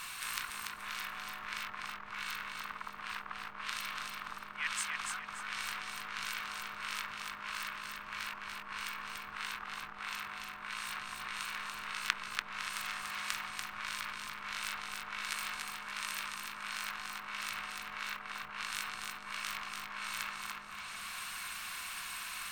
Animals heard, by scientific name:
Baetica ustulata